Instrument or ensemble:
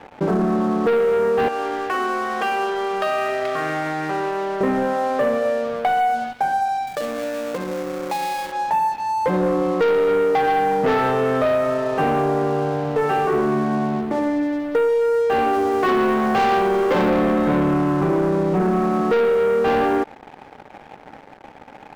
solo piano